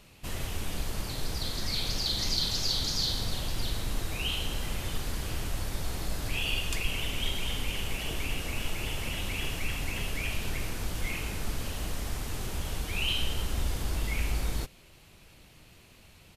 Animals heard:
Great Crested Flycatcher, Ovenbird, Red-eyed Vireo